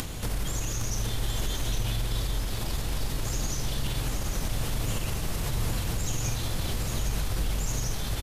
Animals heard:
Black-capped Chickadee, Ovenbird, Red-eyed Vireo